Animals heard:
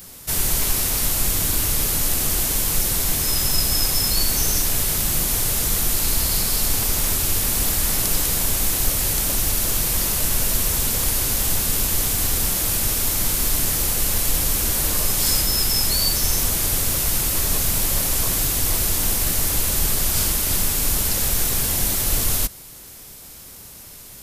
Black-throated Blue Warbler, Black-throated Green Warbler